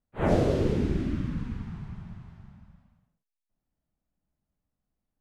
jobromedia-bullet-slowdown
This is an effect when you go into slow motion mode in games like Max Payne, and movies like the Matrix.
matrix, slow-motion